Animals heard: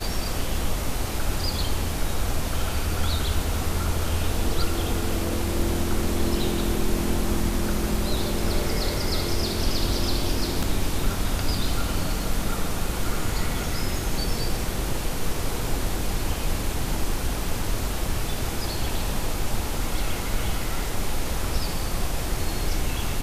Brown Creeper, Ovenbird, Red-eyed Vireo